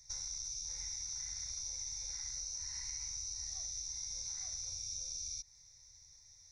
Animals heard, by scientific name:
Boana albopunctata, Boana lundii, Physalaemus cuvieri